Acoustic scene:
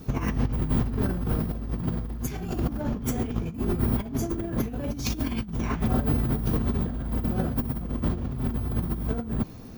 bus